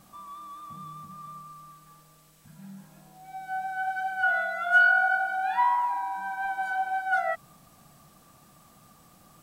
me playing prepared guitar, crappily recorded, completely dry.